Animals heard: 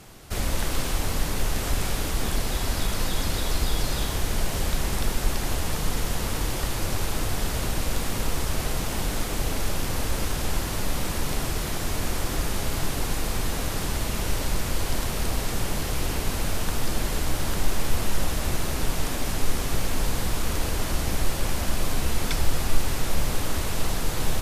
Ovenbird